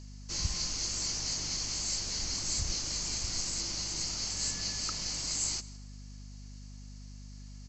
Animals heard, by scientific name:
Cicadatra atra